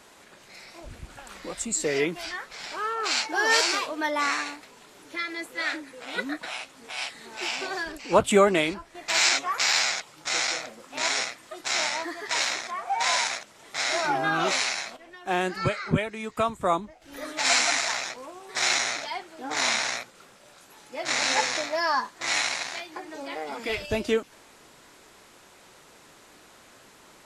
During a so-called "trekking" in stunning beautiful Sapa (I believe it was Cat Cat Village) I interviewed a parakeet (after which for some obscure reason everybody else wanted to get interviewed.) Apart from reducing the volume of my voice (some distortion there) no other processing was done.